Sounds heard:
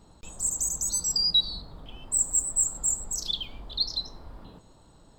bird, wild animals, animal